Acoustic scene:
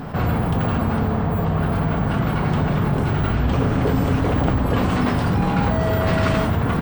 bus